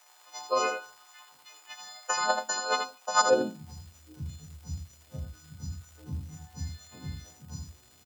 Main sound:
cough